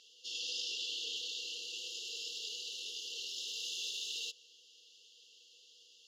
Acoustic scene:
street